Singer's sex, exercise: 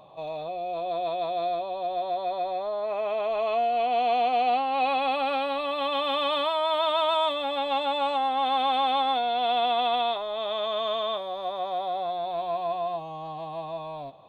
male, scales